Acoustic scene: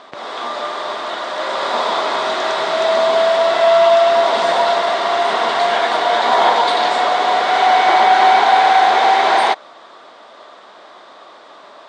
subway